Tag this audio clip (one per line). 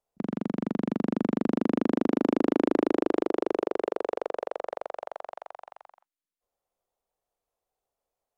fm
synth
glitch
noise
modular
nord
funny